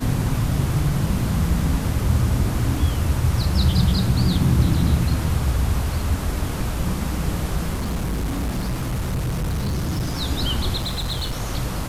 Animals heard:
Fox Sparrow